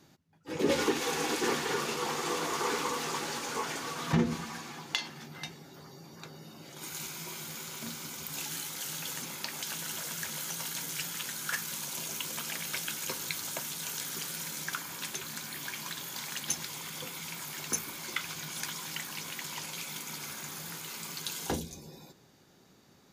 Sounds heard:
running water, toilet flushing